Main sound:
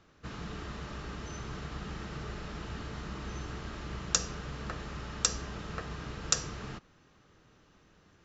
valve